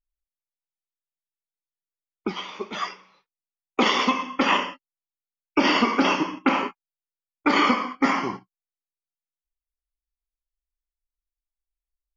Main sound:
cough